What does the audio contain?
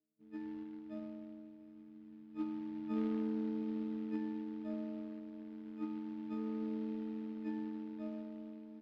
Crystal Bowls and Gong, short track
Set of crystal singing bowls mixing variance of notes with 30" diameter Zildjian gong. Recorded with Zoom H4N placed 6 feet at front center 1 foot from floor, bowls and gong set up in a semi-circle on floor.
ambient-music, relaxation, healing-music, meditation-music, gong, crystal-singing-bowls